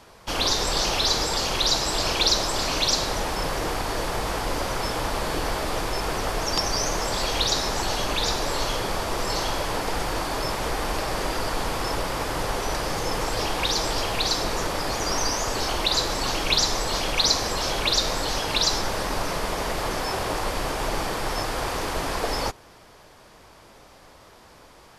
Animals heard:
Cabanis's Wren